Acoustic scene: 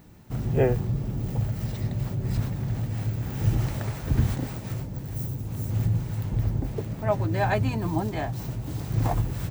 car